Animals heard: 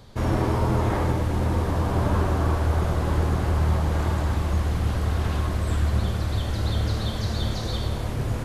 Brown Creeper, Ovenbird